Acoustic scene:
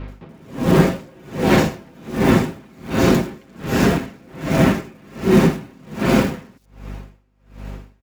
crowded indoor